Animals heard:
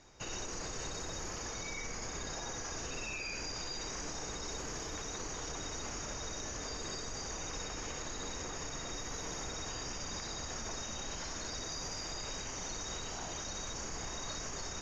Black-spotted Bare-eye, Spot-winged Antshrike, Striped Woodcreeper, unidentified bird